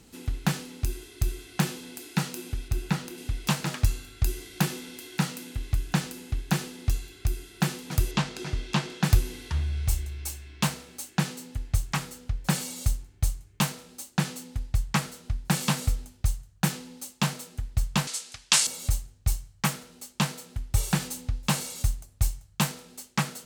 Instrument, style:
drum kit, funk